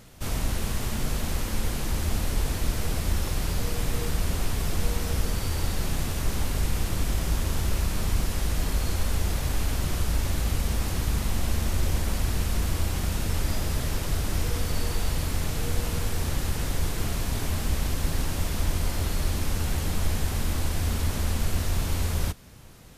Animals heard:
Black-throated Green Warbler